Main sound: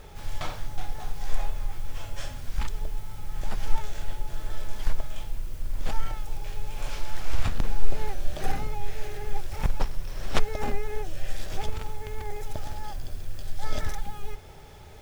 mosquito